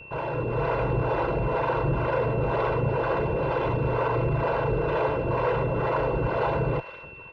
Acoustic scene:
elevator